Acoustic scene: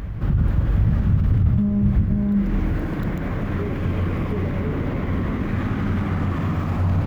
residential area